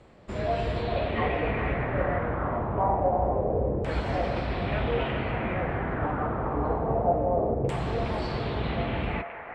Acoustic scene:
subway station